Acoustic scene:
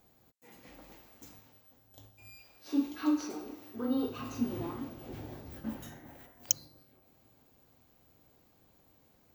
elevator